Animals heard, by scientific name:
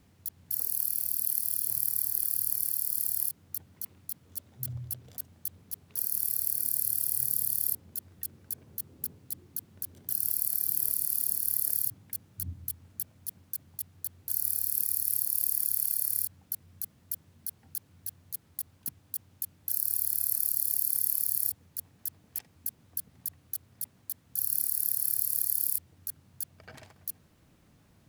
Helicocercus triguttatus